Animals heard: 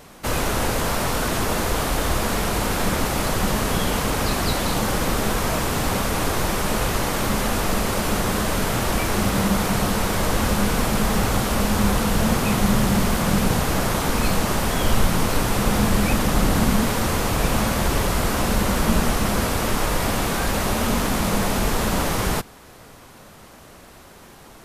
Fox Sparrow